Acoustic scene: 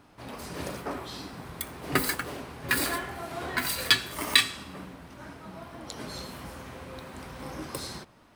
restaurant